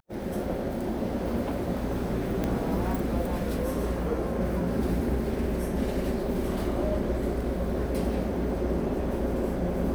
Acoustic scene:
subway